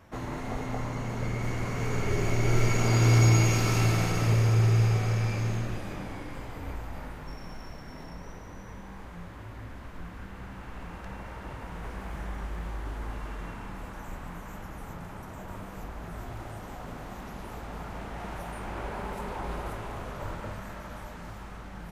Haight St. Hummingbirds
Hummingbirds at our feeder overlooking Haight Street as traffic floats by three floors below on a sunny afternoon. Birds become audible after the MUNI bus passes by.